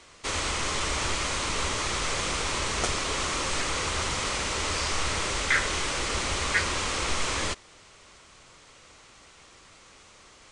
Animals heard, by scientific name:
Boana bischoffi